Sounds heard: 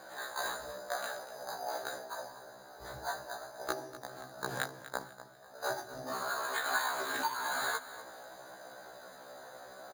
cutlery dishes, footsteps, running water